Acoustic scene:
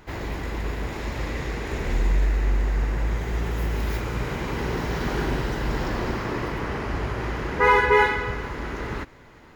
street